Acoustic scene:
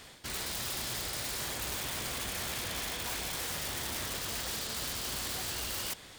park